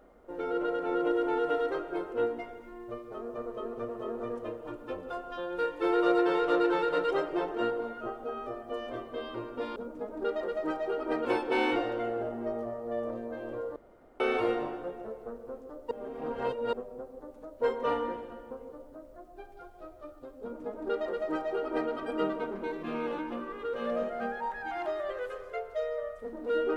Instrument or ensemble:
wind octet